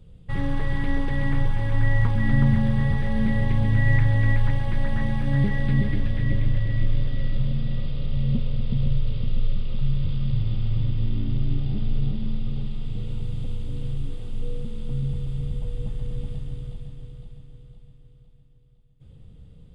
Atmospheric rhythmic mix of synth and wind sounds. Part of my Atmospheres and Soundscapes pack which consists of sounds designed for use in music projects or as backgrounds intros and soundscapes for film and games.
ambience, atmosphere, cinematic, electro, electronic, music, processed, rhythm, synth, wind